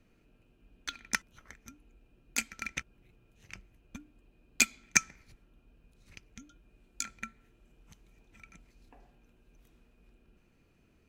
Hitting a glass bottle with drum sticks. This is the manipulated file.